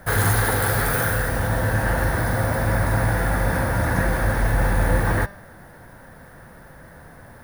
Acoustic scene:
restroom